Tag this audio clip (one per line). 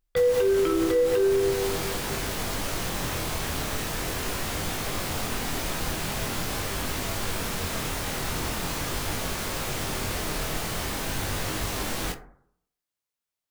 bus
transportation
stations
busses
station